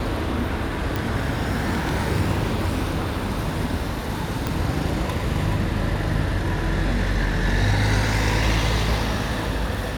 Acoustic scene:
street